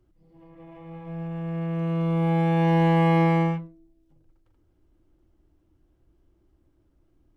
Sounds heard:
bowed string instrument, musical instrument, music